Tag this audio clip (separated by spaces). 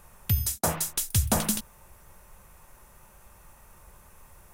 breakbeat dnb drum-loop drums jungle